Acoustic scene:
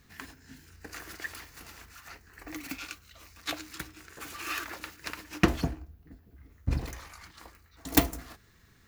kitchen